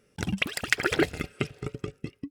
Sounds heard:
gurgling, water